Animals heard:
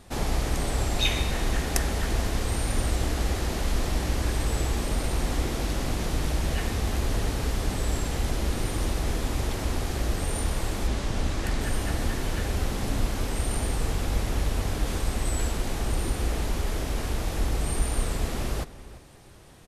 American Robin